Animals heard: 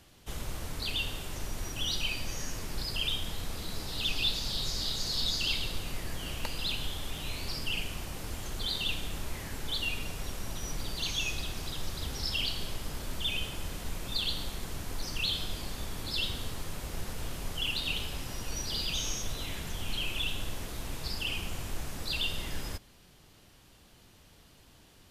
Black-throated Green Warbler, Eastern Wood pewee, Ovenbird, Red-eyed Vireo, Scarlet Tanager